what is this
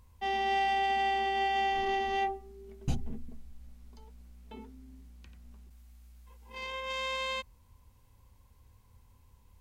viola multisample 1 CEG 4 octaves no EQ
i am playing on a viola softly on C E and G across 4 octaves without applying EQ recorded with a dynamic microphone in my room with a computer using my hands to play the instrument
bow, strings, viola